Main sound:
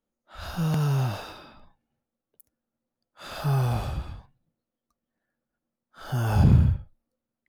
sigh